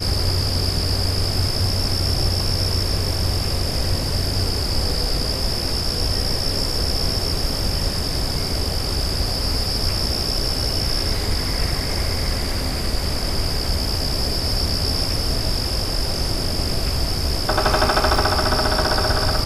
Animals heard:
unidentified bird